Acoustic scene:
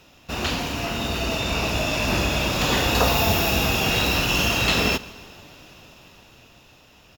subway station